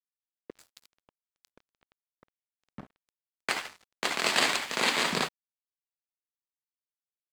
fireworks, outdoors, 2014-2015, 9 30 PM
Recorded 9:30 PM. A lot more fireworks! Some cars passing by. Recorded with my iPhone. Happy new year from Hawaii.
2015, car, cars-passing-by, new-years